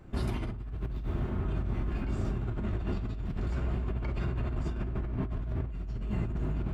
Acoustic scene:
car